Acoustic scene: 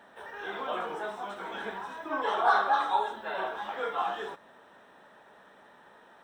crowded indoor